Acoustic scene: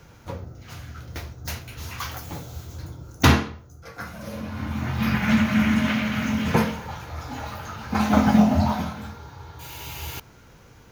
restroom